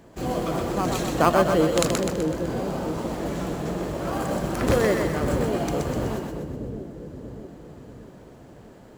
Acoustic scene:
crowded indoor